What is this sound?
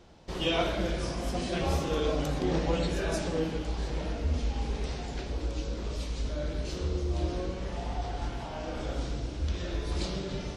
at the bus station
getting around Berlin on local transport
berlin, germany, public-transport, publictransport, tram, traveling, trip